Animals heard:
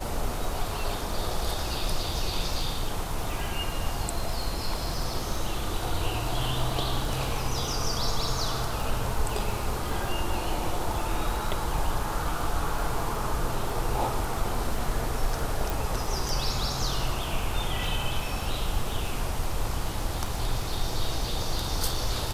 American Robin, Black-throated Blue Warbler, Chestnut-sided Warbler, Eastern Wood pewee, Ovenbird, Scarlet Tanager, Wood Thrush